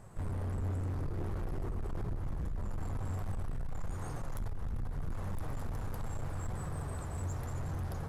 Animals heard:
Golden-crowned Kinglet